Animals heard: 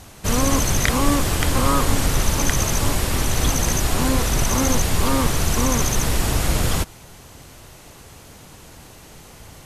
Egyptian Goose